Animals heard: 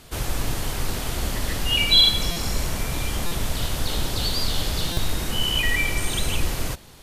Eastern Wood pewee, Hermit Thrush, Ovenbird, Red-eyed Vireo, Wood Thrush